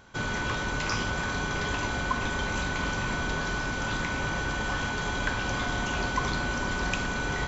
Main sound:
pump